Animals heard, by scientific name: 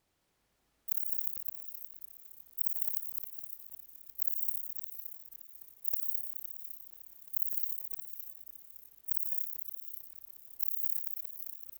Pachytrachis gracilis